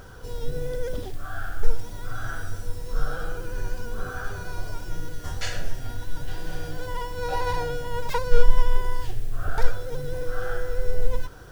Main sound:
mosquito